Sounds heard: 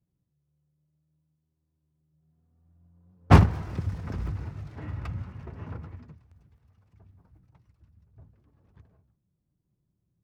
car, motor vehicle (road), vehicle